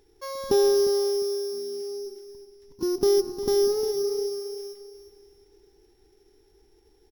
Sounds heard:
guitar, plucked string instrument, musical instrument, music